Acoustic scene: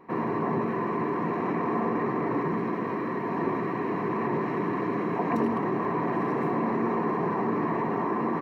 car